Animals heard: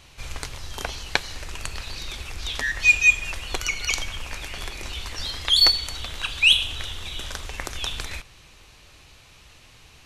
Iiwi